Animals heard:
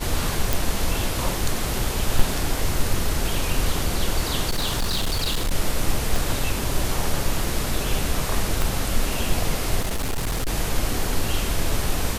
Ovenbird, Red-eyed Vireo